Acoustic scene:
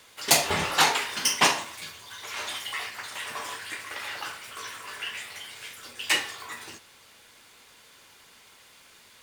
restroom